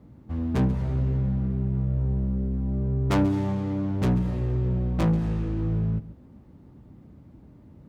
ALEXA PROGRESSIVE BASS
synthesizer with filter and reverb, progressive line.
Electric-Dance-Music, loop, Deadmau5, Synth, Bass, techno, Progressive